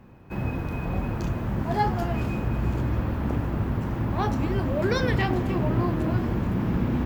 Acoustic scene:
residential area